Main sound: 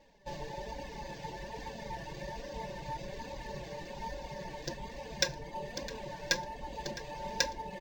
valve